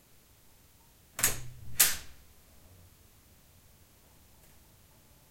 heavy metal door
Heavy basement door for fire protection is opened and closed twice. Tascam DR-07 mk2
Heavy, Metal, Close, Door, Shut, Open